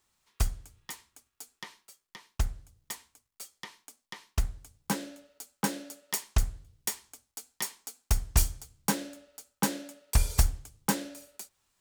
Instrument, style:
drum kit, rock